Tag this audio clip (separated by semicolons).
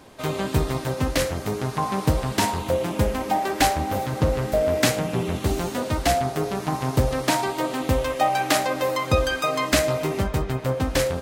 Free; Hip; Hop; Melody; Music; Sound